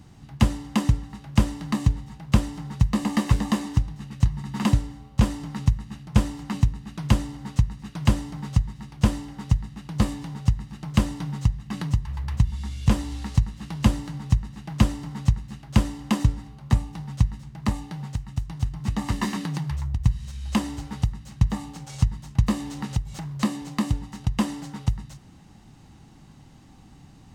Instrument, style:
drum kit, rock